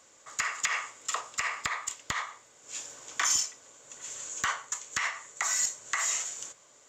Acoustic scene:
kitchen